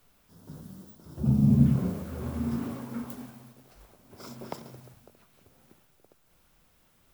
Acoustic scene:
elevator